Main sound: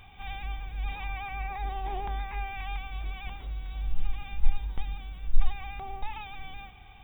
mosquito